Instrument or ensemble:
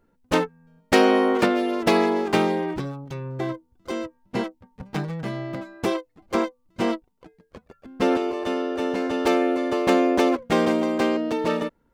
acoustic guitar